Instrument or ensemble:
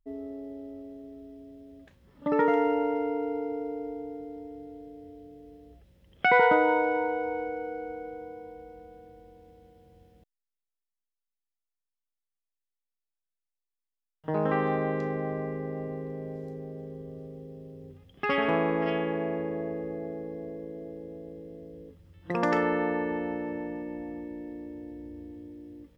electric guitar